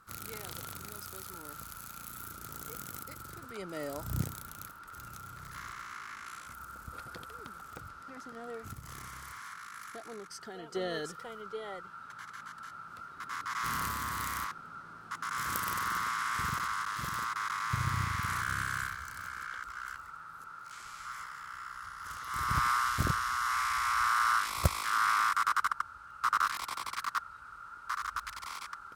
Fearless Cicada Hunters
Looking for 17-year cicadas in a field at the edge of a woods near Southington, Connecticut, USA. The high-pitched background noise is thousands of cicadas singing in the woods. The loud buzzing noises are individual cicadas who got pissed off when we picked them up (no cicadas were harmed). This is Brood II, which emerges along the eastern seaboard once every 17 years--1996, 2013, etc. Recorded with a Zoom H2 on June 22, 2013.
buzzing, field-recording, laughing, laughter, Magicicada-septemdecim